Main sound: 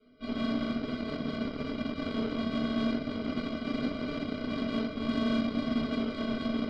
fan